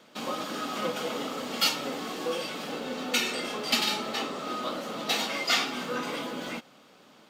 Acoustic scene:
cafe